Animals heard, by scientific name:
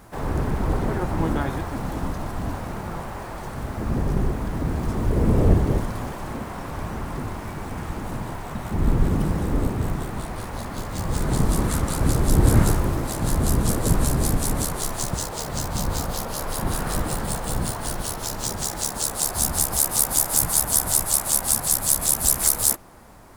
Chorthippus vagans